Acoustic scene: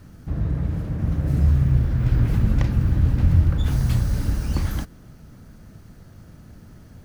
bus